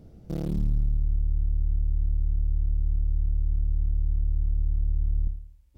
TX81z Home Base D1
This is a raw wave multi-sample created with a Yamaha TX81z FM synthesizer. It is a dirty sort of bass sound which is gritty at the start and gets rounder at the end. The file is looped correctly so it will play in your favorite sampler/sample player. The filename contains which root note it should be assigned to. This is primarily a bass sound with notes from C1 to D2.